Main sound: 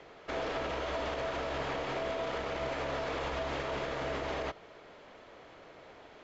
fan